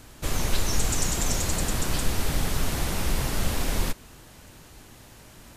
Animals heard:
Black-and-white Warbler